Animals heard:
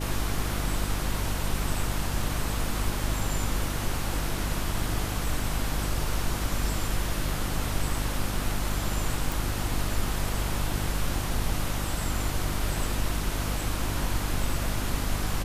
Cedar Waxwing, Golden-crowned Kinglet